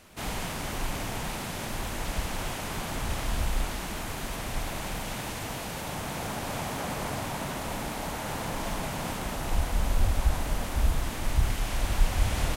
leaves-penyfridd
Ruined cottage, North Wales. A sycamore tree covers almost all of what used to be the yard, and the branches hang down to about head-height. Late spring, and the leaves are new. When the wind blows through them the whispering sound seems to surround you.